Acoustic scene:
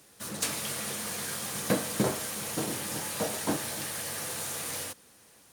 kitchen